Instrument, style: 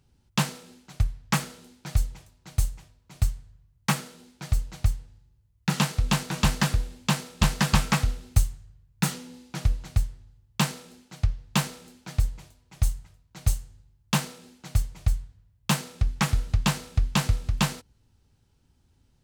drum kit, hiphop